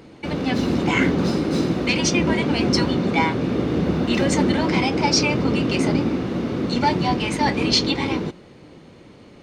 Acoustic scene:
subway